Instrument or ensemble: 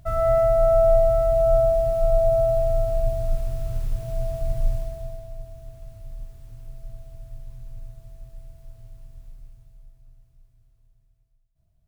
grand piano